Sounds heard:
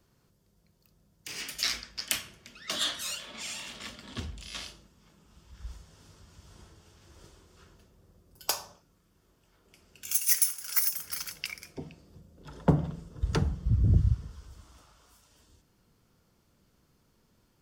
door open close, keychain, light switch, wardrobe drawer open close